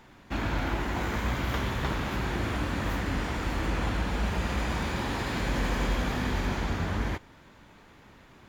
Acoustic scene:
street